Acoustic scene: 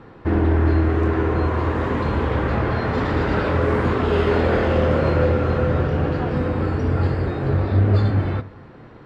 street